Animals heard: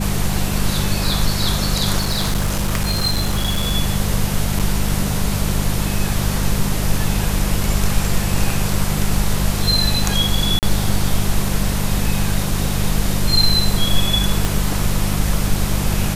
Black-capped Chickadee, Blue Jay, Golden-crowned Kinglet, Ovenbird